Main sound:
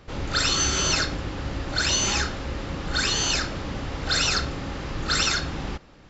slide rail